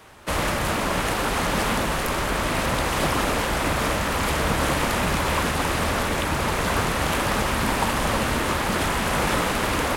2nd of 3 records made more or less in the middle of the Maira river in Savigliano (CN) - Italy with more traffic noise in the background.